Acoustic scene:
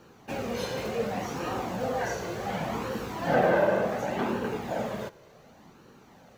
cafe